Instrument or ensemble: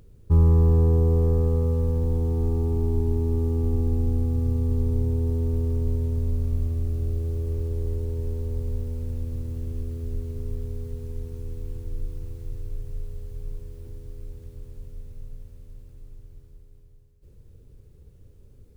grand piano